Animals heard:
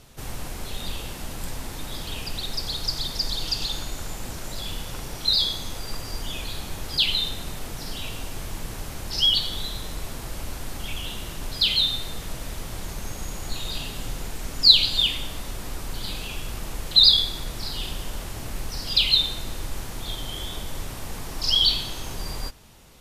Black-throated Green Warbler, Blackburnian Warbler, Blue-headed Vireo, Ovenbird, Red-eyed Vireo, Unknown